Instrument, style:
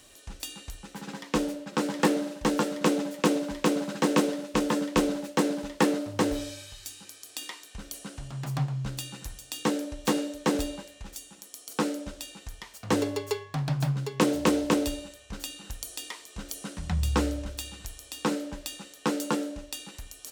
drum kit, latin